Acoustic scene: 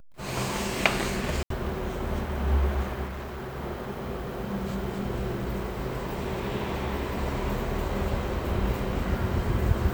elevator